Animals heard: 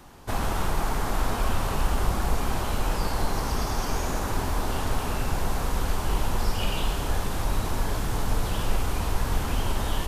American Robin, Black-throated Blue Warbler, Red-eyed Vireo